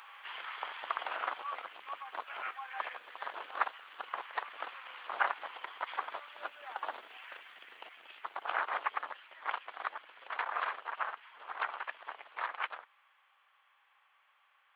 AUD-20140316-WA0001
I recorded this sound in Lloret de mar, a small town of Spain. It was a really windy day, I went to the beach to record the wind and the sea, because it was a bit stormy. You can also hear people, talking and laughing in the background. It was a really beautiful and sunny day!
breeze, laugh, sea, Spain, talk, voices, water, waves, wind